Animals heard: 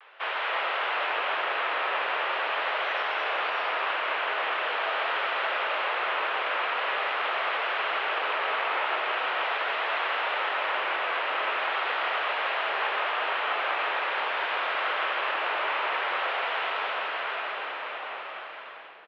Brown Creeper